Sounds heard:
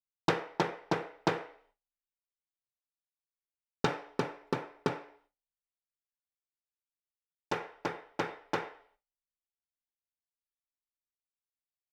hammer, tools